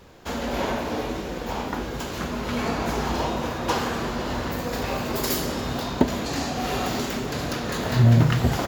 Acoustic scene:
restaurant